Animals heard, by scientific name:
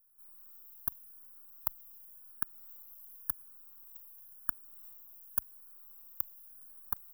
Poecilimon jonicus